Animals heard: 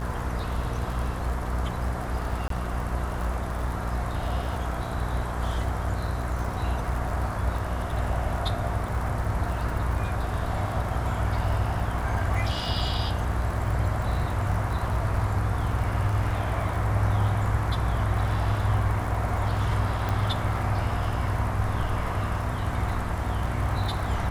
Common Grackle, Northern Cardinal, Red-winged Blackbird, Song Sparrow, unidentified bird